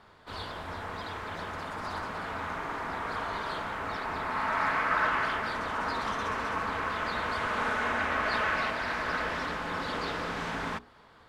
City ambience Cyprus Limassol 7A.M. hotel balcony XY mic
Recording made on 7A.M. at the hotel balcony on a fourth floor, facing outside towards the B1 road of Limassol, Cyprus.
Made with Roland R-26 built-in XY mics.